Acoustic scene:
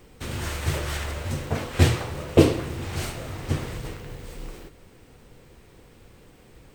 elevator